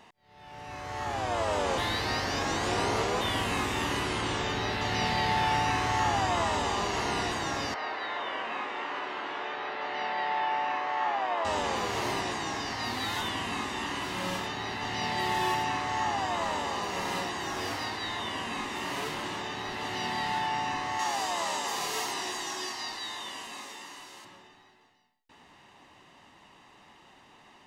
digital intelligence
synth sound with a random nature
random, atonal